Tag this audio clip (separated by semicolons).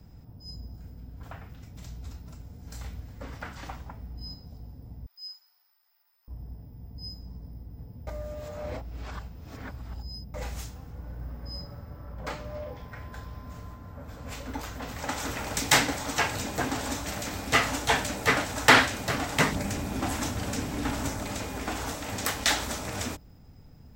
copier; copy-job; Copy-Room; office